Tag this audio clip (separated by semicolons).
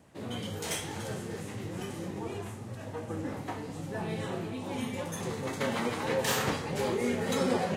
cafe; coins; field-recording; cup; voices; village; coffee; talking; market; francais; speak; people; bar; french